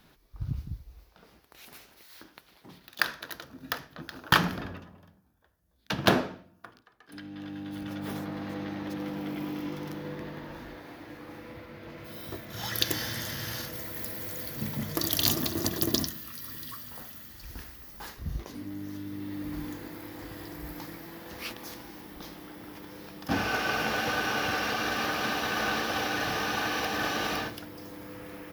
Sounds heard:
coffee machine, microwave, running water